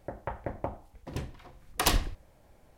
knocking on the door
Essen, Germany, January2013, SonicSnaps